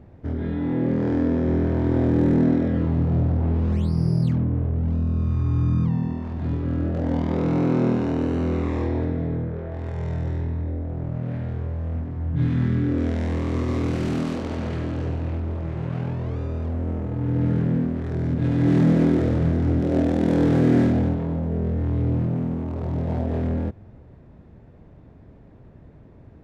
Terror/Psycho Stereo Ambiance
ambiance, ambient, anxious, atmos, atmosphere, background, creepy, disturbing, fear, haunted, psycho, scary, sinister, soundscape, spooky, terrifying, terror, thrill, unsetteling